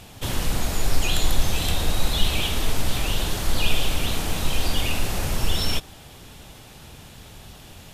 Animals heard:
Black-throated Green Warbler, Blackburnian Warbler, Eastern Wood pewee, Red-eyed Vireo